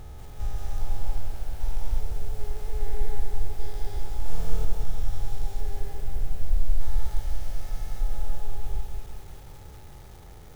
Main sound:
mosquito